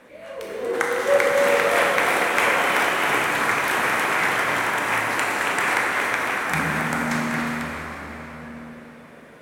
small crowd applause 01
About 50 people clapping and applauding in a small venue.